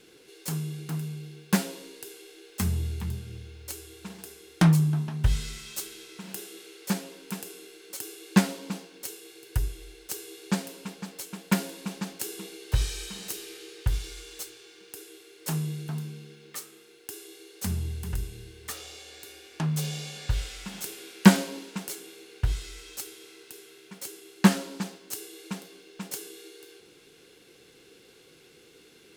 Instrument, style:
drum kit, jazz